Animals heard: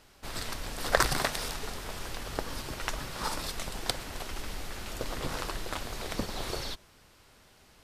Ovenbird